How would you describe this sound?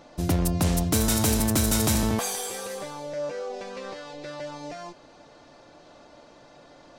Created in LMMS. Invinciblity. Enjoy in your movie/presentation/etc.